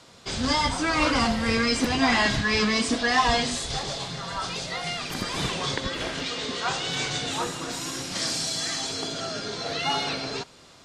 wildwood moreyraceawinner
Girl trying to work the crowd on Morey's Pier in Wildwood, NJ recorded with DS-40 and edited in Wavosaur.
ambiance, amusement, field-recording, moreys-pier, nj, park, rides, wildwood